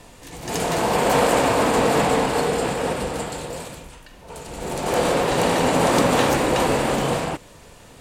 metal shop hoist chains thick rattle pull on track fast2
hoist, metal, chains, shop, track, fast, thick, rattle, pull